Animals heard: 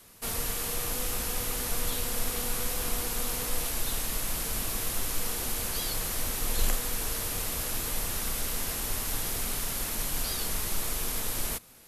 Hawaii Amakihi